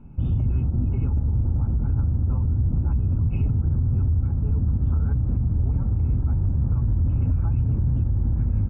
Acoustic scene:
car